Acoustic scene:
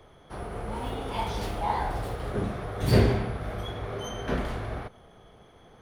elevator